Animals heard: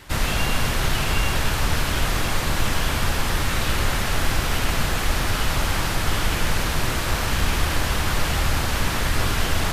Unknown